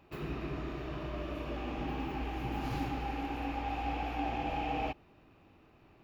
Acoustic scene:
subway station